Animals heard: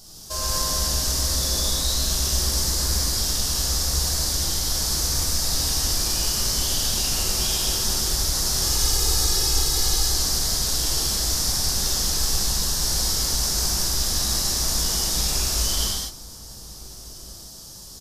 Eastern Wood pewee, Red-eyed Vireo, Scarlet Tanager